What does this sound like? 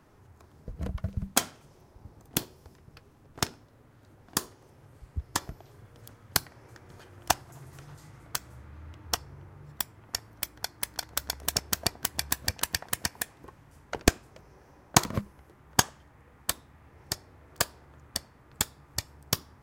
We will use this sounds to create a sound postcard.
spain, sonicsnaps, sonsdebarcelona, doctor-puigvert, barcelona